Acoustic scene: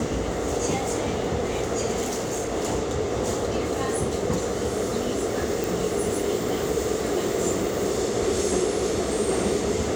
subway